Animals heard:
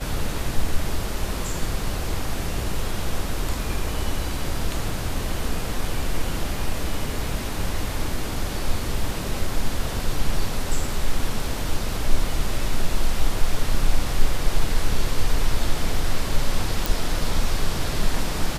Brown Creeper, Hermit Thrush, Ovenbird